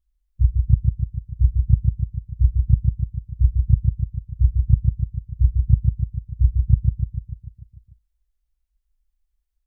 Human heartbeat, almost 61 beats per minute.
heartbeat, stethoscope, blood, heart, heart-beat, bits, body, kHz, beat, human, 32, 48, stereo